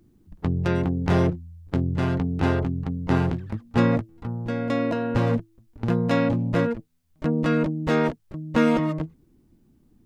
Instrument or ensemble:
acoustic guitar